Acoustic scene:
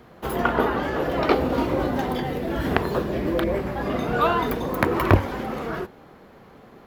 crowded indoor